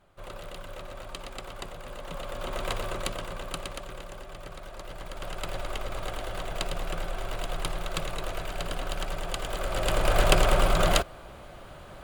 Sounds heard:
engine, mechanisms